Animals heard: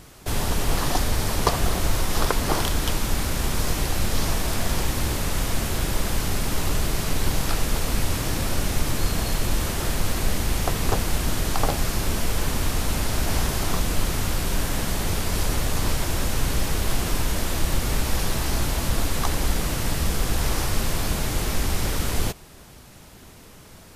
Black-throated Green Warbler